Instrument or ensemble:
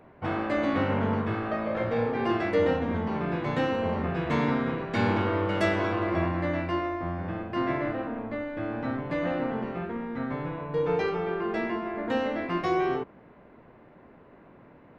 solo piano